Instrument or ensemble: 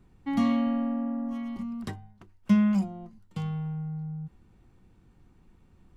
acoustic guitar